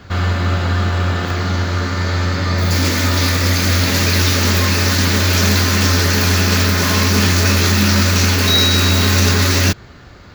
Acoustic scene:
restroom